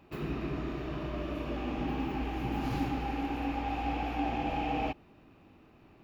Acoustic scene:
subway station